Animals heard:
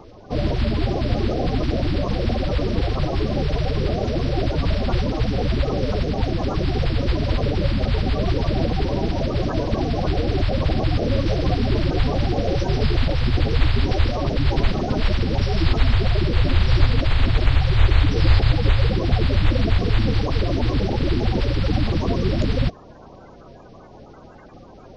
American Goldfinch